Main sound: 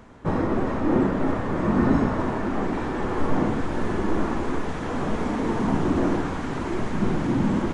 airplane